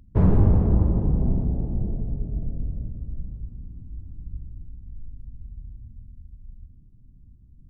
Wait for it. This one has very low levels for the first and last 14 seconds. The middle 14 seconds are where all the fun is. The sound is like an impulse response preceded by its mirror image. But it is not a recording, just a synthetic sound. It can be useful to create a bit of scary impact at some critical point in a dramatic setting or cinematic work.
explosion, frightening, impact, passing, scary, shock, vessel